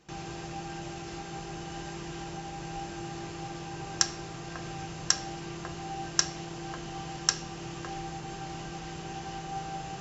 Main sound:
valve